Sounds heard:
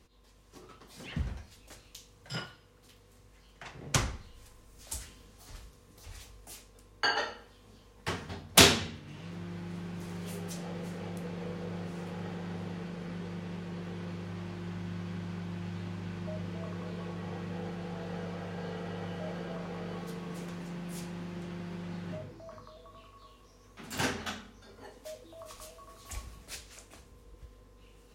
cutlery dishes, footsteps, microwave, phone ringing